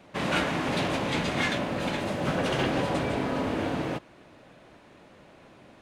Several huge excavators working on demolition. Big metal scraps dropped in containers. Some ambience from passing people, kids on playground nearby and airplane passing.
trash-container, metal, noise, excavators, human-ambience, volvo, field-recording, industrial, demolition